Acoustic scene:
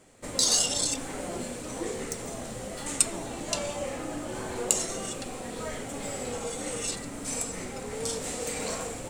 restaurant